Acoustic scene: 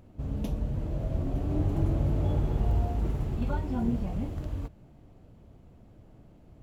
bus